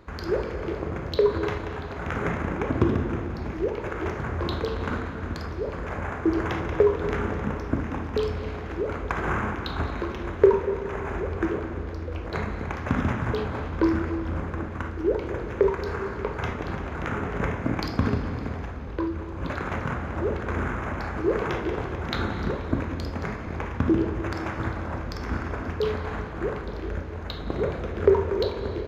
Atmosphere - Stonecave with water (Loop)
I´ve made this atmo with padshop pro. If you wanna use it for your work just notice me in the credits.
Check out my other stuff, maybe you will find something you like.
For individual sounddesign or foley for movies or games just hit me up.